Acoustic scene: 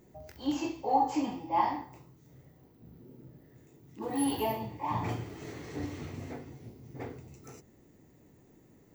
elevator